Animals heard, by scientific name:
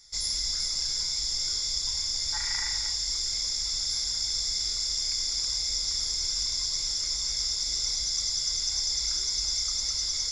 Boana albopunctata